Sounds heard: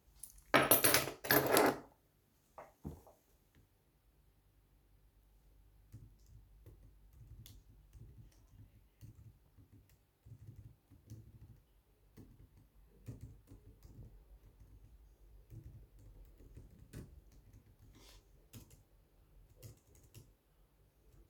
keyboard typing, keychain